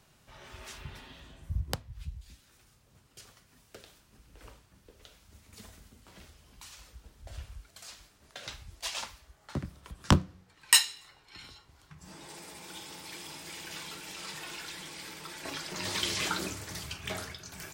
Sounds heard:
cutlery dishes, door open close, footsteps, running water